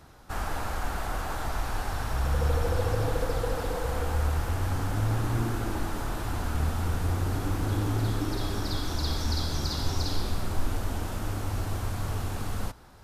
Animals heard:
Dark-eyed Junco, Ovenbird, Pileated Woodpecker